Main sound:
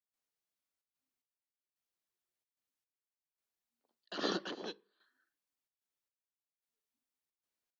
cough